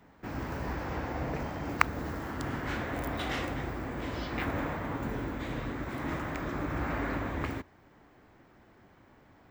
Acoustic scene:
residential area